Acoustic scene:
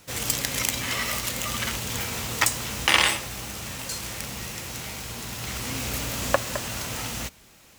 restaurant